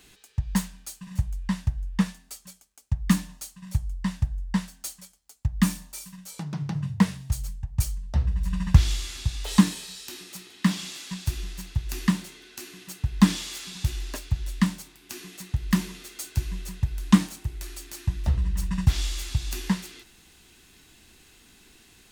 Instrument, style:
drum kit, funk